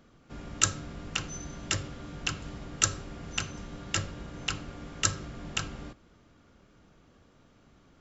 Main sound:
valve